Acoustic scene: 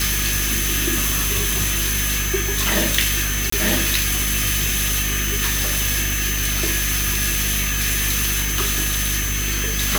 restroom